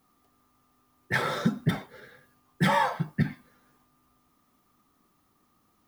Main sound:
cough